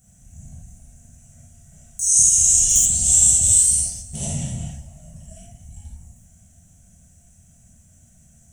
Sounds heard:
sink (filling or washing), domestic sounds and home sounds